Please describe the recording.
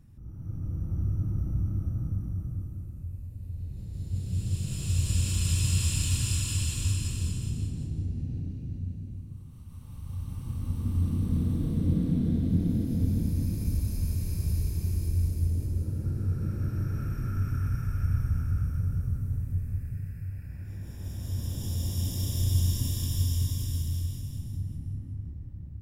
Creepy Background Noise 1 (Loopable)
This is an eerie sound made from recording my breathing with a whistle in my nose and then slowing it down and altering it quite a bit.
ambiance, ambience, ambient, atmos, atmosphere, atmospheric, background, background-sound, creepy, eerie, haunted, horror, loop, loopable, low-pitch, noise, ominous, scary, soundscape, spooky, white-noise